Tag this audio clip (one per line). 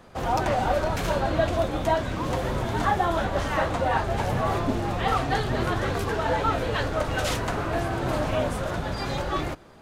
Field-recording
talking
market
walking